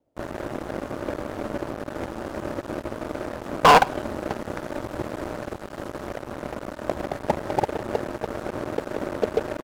Some quiet gurgling/bubbling/other words here. How do I description please help. Not sure why this one is so noisy.